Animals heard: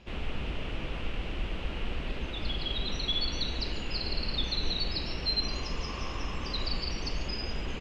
Hairy Woodpecker, Winter Wren